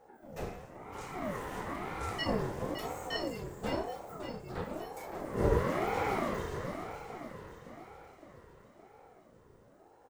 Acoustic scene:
elevator